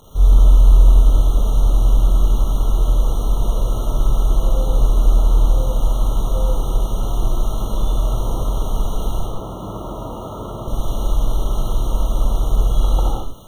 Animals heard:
Hermit Thrush, Mourning Dove